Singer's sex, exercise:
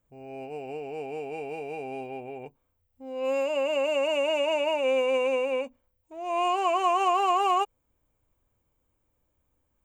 male, long tones